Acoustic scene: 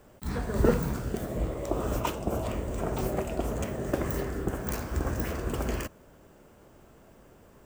residential area